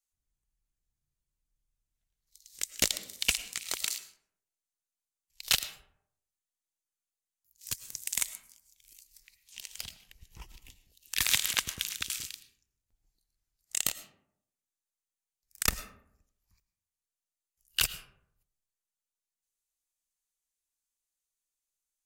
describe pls
Recorded celery snapping in Audio Booth, with Yeti USB Mic direct to iMac, for use as Foley broken bones sound. Edited with Audacity.
Recorded in isolation Audio Booth